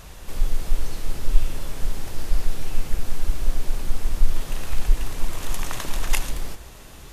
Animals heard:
Red-eyed Vireo